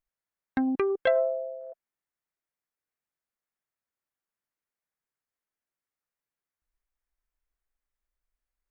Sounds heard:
ringtone, telephone, alarm